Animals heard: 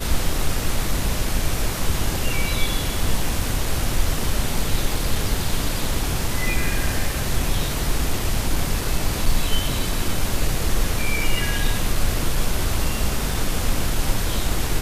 Hermit Thrush, Ovenbird, Red-eyed Vireo, Wood Thrush